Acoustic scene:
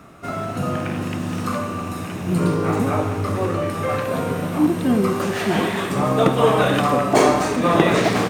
cafe